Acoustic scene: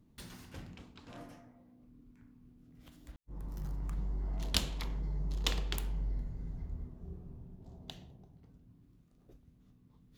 elevator